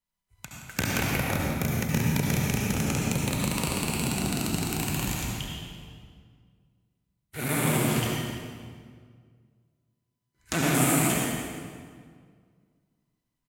Hollow tube zipper sound
zipper, zip, plastic, along, nails, zipping, rattle, ridges, unzip, sliding